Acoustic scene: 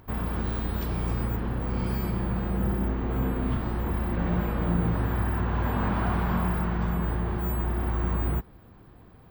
bus